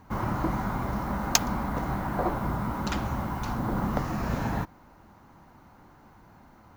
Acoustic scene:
residential area